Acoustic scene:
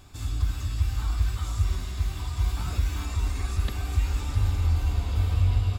car